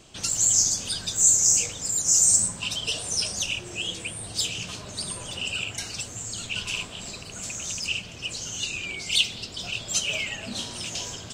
Birds Chirping on a Tree 2
Recorded the birds chirping on the tree just outside my window, cleaned it as best as I could but still some city sounds (construction, planes etc.) is audible.
Bird, Birds, Chirping, City, Environmental, field-recording